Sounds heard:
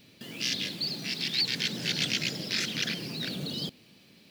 bird, wild animals, animal